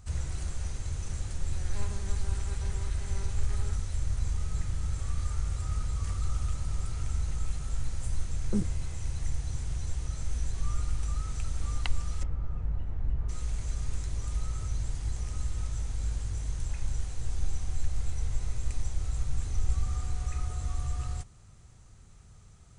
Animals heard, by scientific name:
Leptodactylus podicipinus